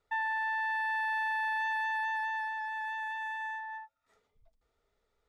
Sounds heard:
wind instrument and woodwind instrument, musical instrument, music